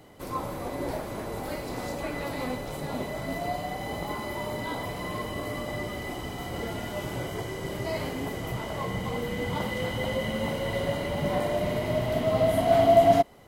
Electric train pulling away from station in Blackheath London. Some footsteps and quiet talking. Recorded in stereo with an Edirol R1 using the internal mic.
train, blackheath, footsteps, london, uk, trains